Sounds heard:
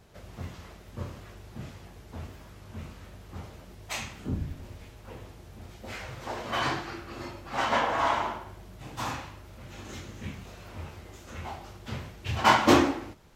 footsteps